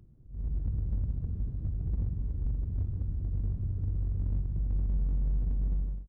Not actually a rocket taking off. It's a recording of a fan with some effects applied.